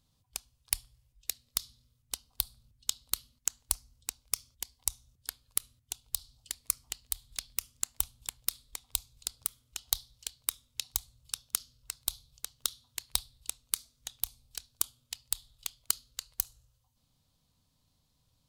Clicking a Pen
Mus152, Pen